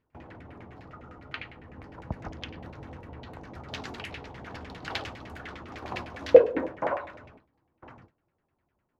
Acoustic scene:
restroom